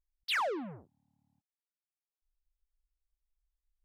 Lazer sound
I made this lazer sound with the use of operator in ableton as well as adding a few effects to help round it out. I started with a basic sine wave and then began to adjust the frequency range to cut out some of the low end of the sound and enhance the high end to make it more realistic and movie accurate. I also had to shorten the decay time so it is more of a short zap sound than a prolonged note. Another step was giving it an initial high pitched sound and this was achieved by having the sound start higher up the scale with semitones and then dropping down giving the effect of shooting and something traveling from the source sound.
design, effect, operator, sound